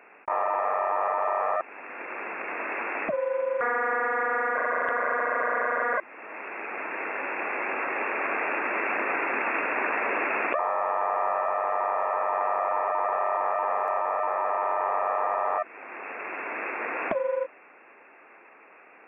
Faxer in pain
Found while scanning band-radio frequencies.